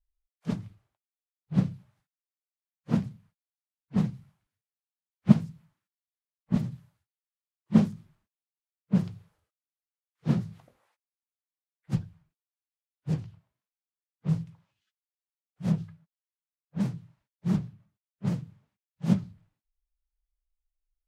Whoosh Swipe Fight Sounds Sword Air
preamp, UA, MKH416, Whoosh, Air, sennheiser, Sword, Swipe, studio-recording, Sounds, shotgun-mic, Fight, universal-audio